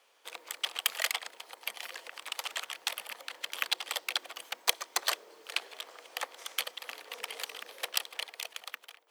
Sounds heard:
computer keyboard, typing, domestic sounds and home sounds